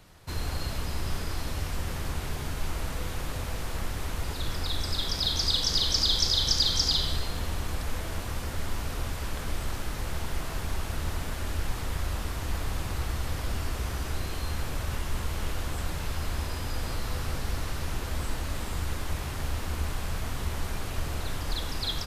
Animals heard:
Black-throated Green Warbler, Ovenbird